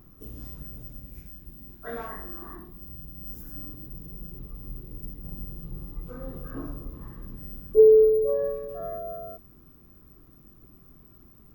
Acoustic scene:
elevator